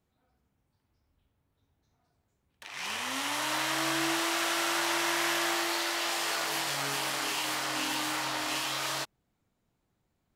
ElectricSander ShortAction StartStop AllSpeeds 4824 01
Electric Sander start/stop and sanding at different speeds.
sound-effect, sander, machinery, field-recording